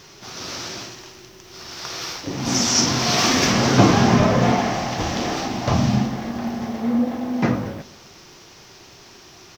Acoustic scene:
elevator